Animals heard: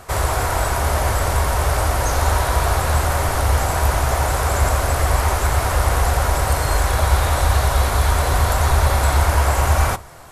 Black-capped Chickadee